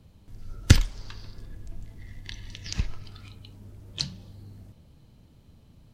note: these samples maybe useful for horror media.
smiles to weebrian for the inspiration, the salads on me (literally)
(if this sound isn't what you're after, try another from the series)
arm, bones, break, effects, flesh, fx, horror, horror-effects, horror-fx, leg, limbs, neck, squelch, torso